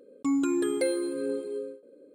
Level up game sound.
Created using VSTs.